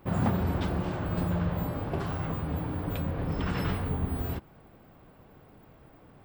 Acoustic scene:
bus